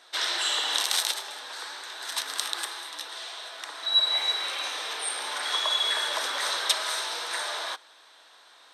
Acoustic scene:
subway station